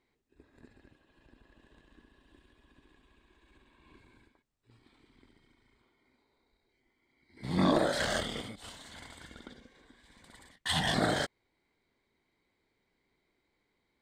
Werewolf Stalks Then Pounces
A Werewolf silently stalks a human while concealed before unleashing a roar. This is all my voice, pitched down 4 semitones to make the roar deeper.